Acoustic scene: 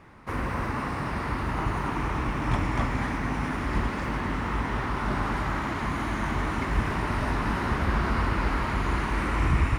street